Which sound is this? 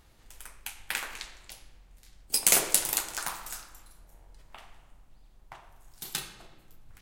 Walking on glass in open hall
Me walking across loose glass on a cement floor in a hollow hallway creating an echoey sound, Recorded on ZOOM H6 handy recorder.
Foley, Glass